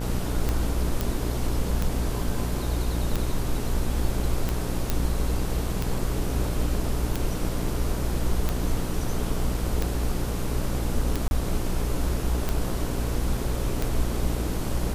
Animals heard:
Winter Wren